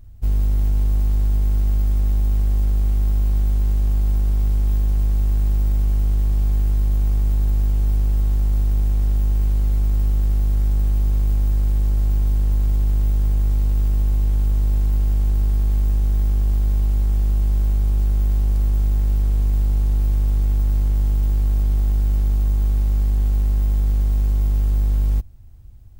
ISO Synchronous Backup Running Trail Path Channel Park Forest Riverside Ring